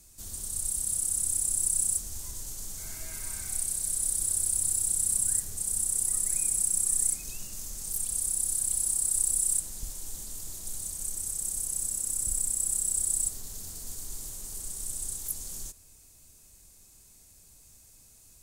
Louka cvrcci-Meadow with crickets
crickets, day, Meadow, sheep, summer